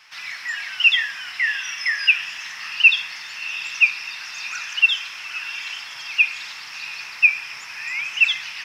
Forest Trees Leaves Nature Field-recording Wind Summer Day